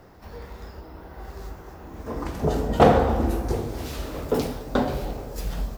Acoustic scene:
elevator